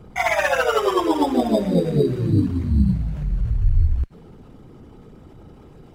Manipulated Organ
created using an emx-1